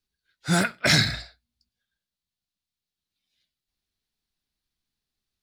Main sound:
throat clearing